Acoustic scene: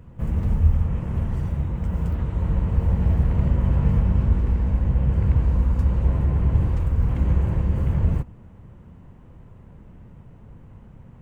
bus